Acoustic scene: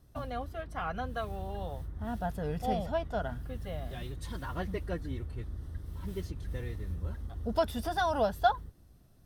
car